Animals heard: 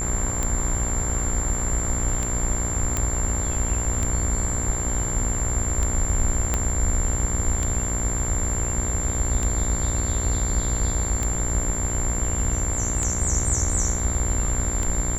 American Crow, Black-and-white Warbler, Hermit Thrush, Ovenbird, Red-eyed Vireo